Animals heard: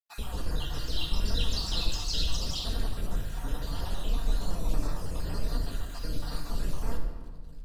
Eastern Wood pewee, Mourning Warbler, Ovenbird, Pine Warbler